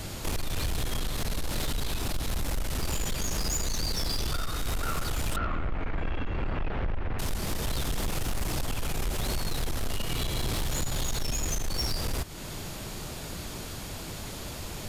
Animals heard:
American Crow, Blackburnian Warbler, Brown Creeper, Eastern Wood pewee, Ovenbird, Red-eyed Vireo, Wood Thrush